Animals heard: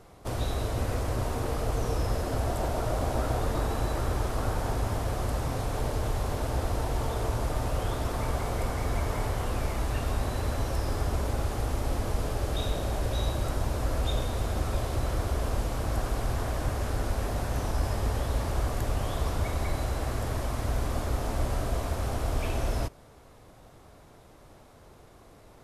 American Robin, Northern Cardinal